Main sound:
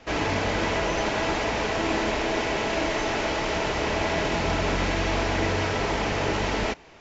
fan